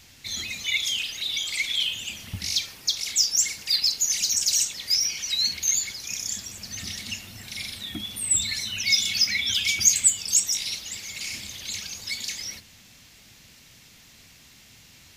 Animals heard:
White-browed Robin-Chat